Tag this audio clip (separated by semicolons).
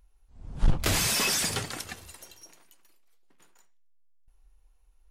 crash; hit; smash; break; shatter; glass; breaking; window